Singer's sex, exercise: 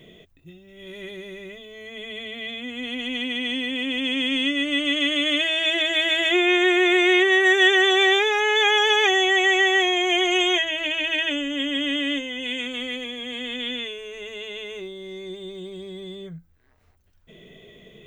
male, scales